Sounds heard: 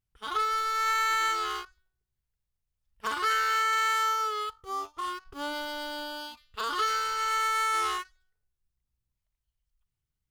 harmonica, musical instrument, music